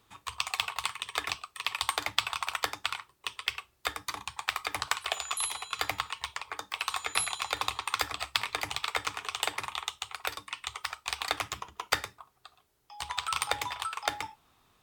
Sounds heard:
keyboard typing, phone ringing